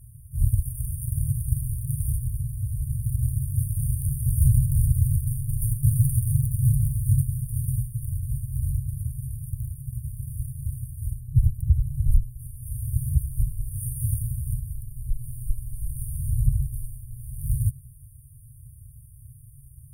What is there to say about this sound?
Insulation tear
Miked at <1-2" distance.
Fibreglass insulation layers torn apart in front of mic; insulation gently dragged against the grill of the mic.
distortion, fibres, insulation, noise